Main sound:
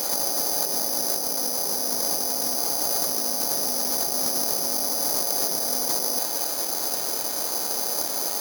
slide rail